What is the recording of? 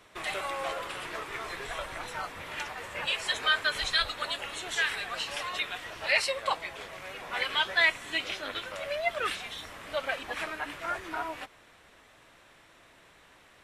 warta river2 280510
28.05.2010: about 23.00. In a park located on the Warta river bank (in the center of Poznan, near of the Sw. Roch bridge). at that moment we have the flood and many, really many people walking along the Warta river banks observing how fast it is overfilling. The sound produced by dozens young people walking, sitting in park benches, drinking beer, smoking joints, talking and watching the Warta river.
night, voices, warta-river, city-park, park-bench, people, open-air-party, youngs, field-recording, flood, poznan, poland